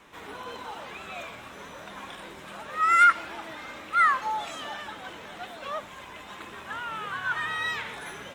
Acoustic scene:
park